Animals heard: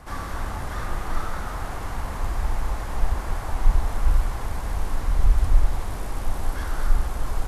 American Crow